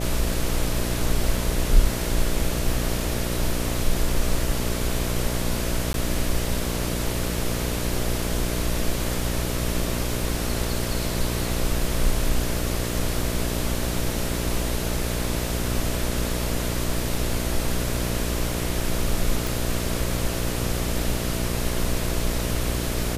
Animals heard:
Yellow-rumped Warbler